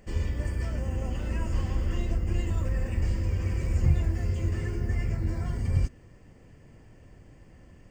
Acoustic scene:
car